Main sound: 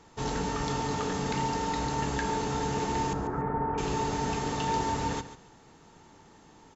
pump